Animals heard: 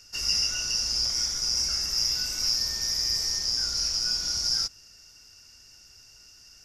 Gray Antbird, Hauxwell's Thrush, Little Tinamou, White-throated Toucan, unidentified bird